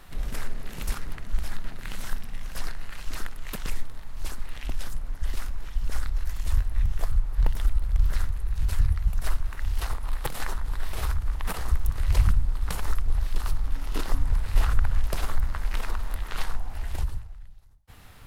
Walking, gravel
A recording of me walking on gravel towards Klosterängshöjden in Northern Lund, Sweden.
field-recording, ambience, gravel, nature, foley, hill, ambient, Walking